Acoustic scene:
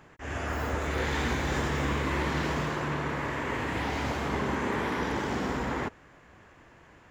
street